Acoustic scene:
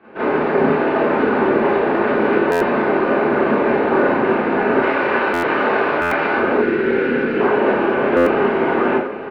park